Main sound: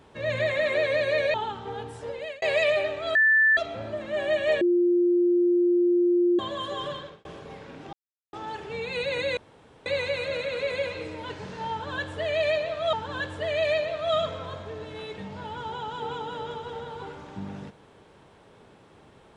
piano